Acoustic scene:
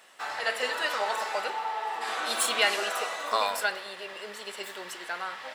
cafe